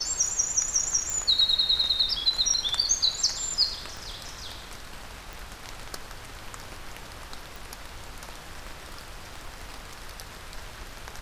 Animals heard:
Ovenbird, Winter Wren